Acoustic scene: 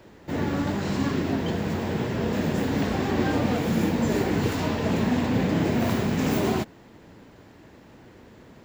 subway station